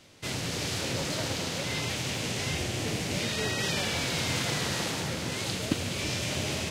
OCEAN Large beach with medium crowd
Large beach atmosphere with some crowd
ocean, coast, seaside, shore, sea, water, atlantic, crowd, beach, waves, wave